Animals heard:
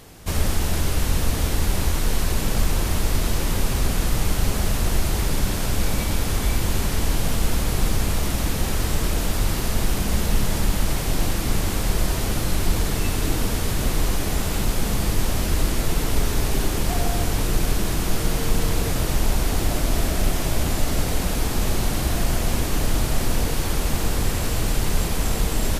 Golden-crowned Kinglet, Hermit Thrush